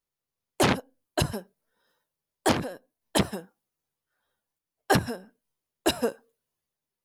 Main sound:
cough